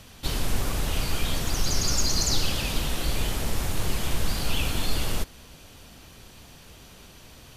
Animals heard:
Chestnut-sided Warbler, Eastern Wood pewee, Red-eyed Vireo